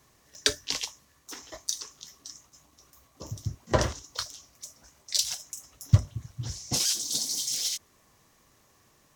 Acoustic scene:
kitchen